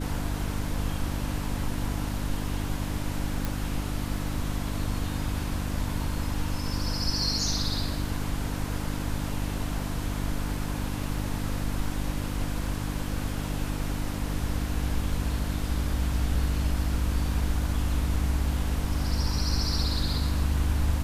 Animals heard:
Black-throated Green Warbler, Pine Warbler, Winter Wren